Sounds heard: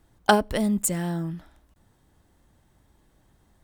female speech and woman speaking, speech, human voice